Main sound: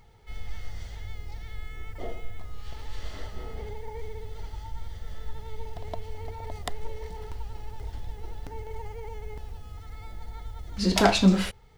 mosquito